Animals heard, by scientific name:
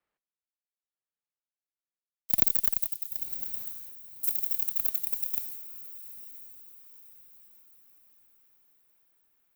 Odontura glabricauda